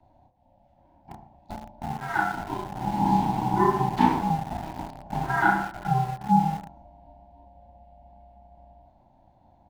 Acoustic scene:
elevator